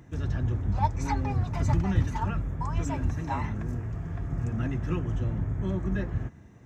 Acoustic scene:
car